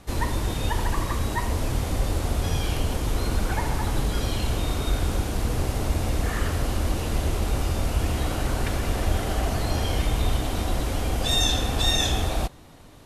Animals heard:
Blue Jay